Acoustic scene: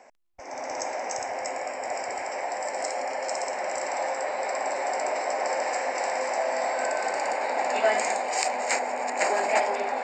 bus